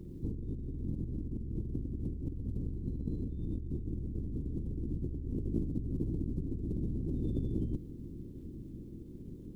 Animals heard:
Black-capped Chickadee